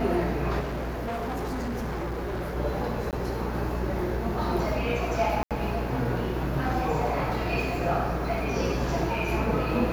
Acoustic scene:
subway station